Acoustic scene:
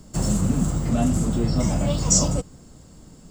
bus